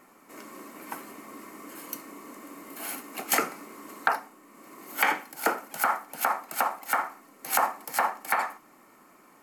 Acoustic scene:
kitchen